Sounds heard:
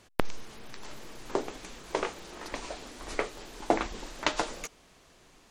footsteps